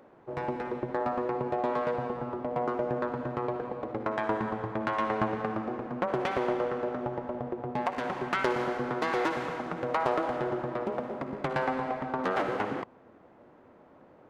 130 bpm - Banjo Arppegiated ( processed )
Created with Stream Pipe by Reaktor. Just a simple Banjo Arppegiated and processed with Eqing and Compression ....
Arppegiated, Banjo, Loop, Percussion, Melody